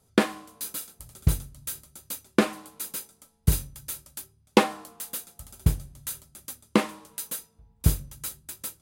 Hihat11 8m 110bpm
Acoustic drumloop recorded at 110bpm with the h4n handy recorder as overhead and a homemade kick mic.